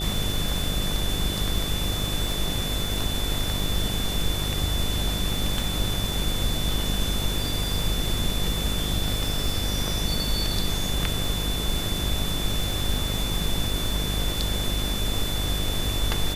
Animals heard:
Black-throated Green Warbler